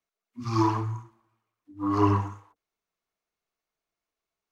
Lightsaber swing. Made with mouth sound and some effects, like reverb, paulstretch and tremolo.
energy, fight, film, game, laser, light, lightsaber, mouth, movie, noise, paulstretch, power, reverb, saber, sci-fi, series, space, star, star-wars, starwars, swing, swings, tremolo, voice, wars